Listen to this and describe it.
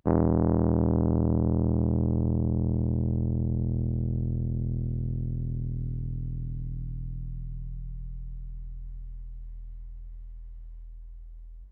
Rhodes bass E
I recorded the lowest note of my Fender Rhodes, Mark VI, 73. With that special crunchiness